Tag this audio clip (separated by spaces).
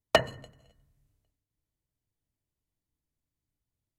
concrete impact stone strike